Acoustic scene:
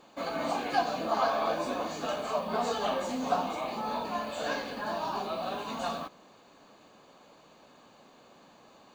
crowded indoor